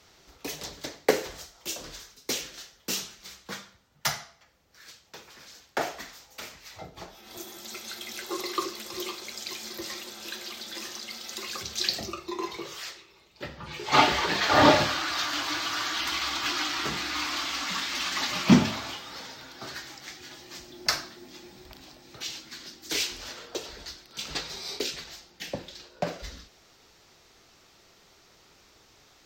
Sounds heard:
footsteps, light switch, running water, toilet flushing